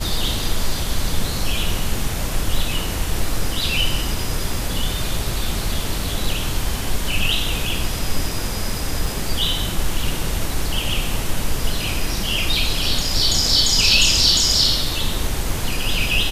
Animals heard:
Dark-eyed Junco, Ovenbird, Red-eyed Vireo